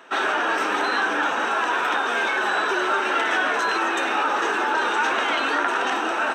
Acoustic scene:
subway station